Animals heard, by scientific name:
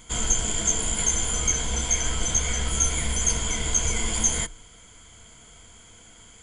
Adenomera diptyx